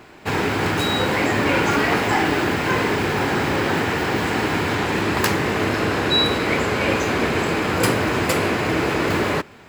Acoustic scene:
subway station